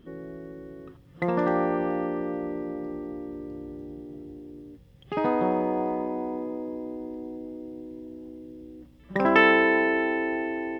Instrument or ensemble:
electric guitar